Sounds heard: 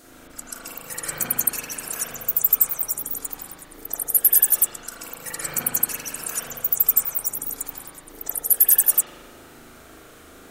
wild animals, animal